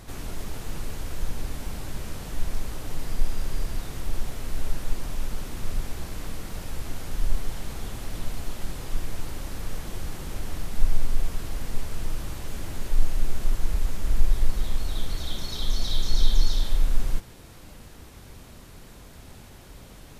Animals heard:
Black-throated Green Warbler, Ovenbird